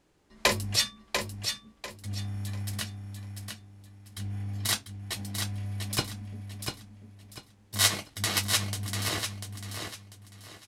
Welding 3 unsucesfull
Welding sounds made by welding with the electric current.
jump, weld, work, spark, power, welder, noise, electric, welding, electrode, powerup, metal